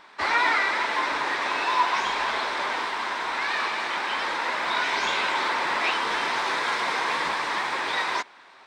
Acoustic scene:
park